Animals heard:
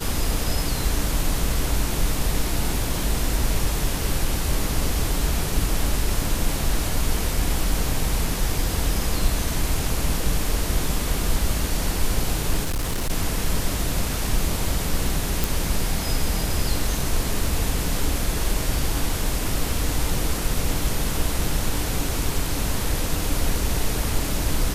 Black-throated Green Warbler